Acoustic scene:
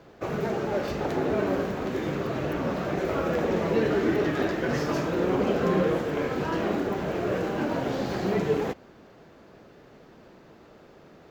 crowded indoor